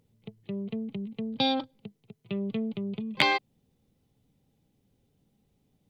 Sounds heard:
electric guitar, guitar, plucked string instrument, musical instrument, music